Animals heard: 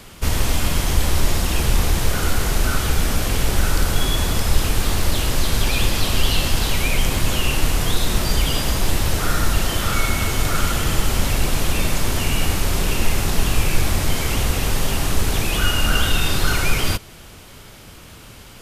American Crow, American Robin, Black-throated Green Warbler, Hermit Thrush, Ovenbird, Scarlet Tanager